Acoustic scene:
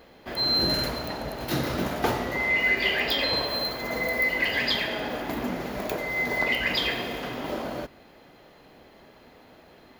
subway station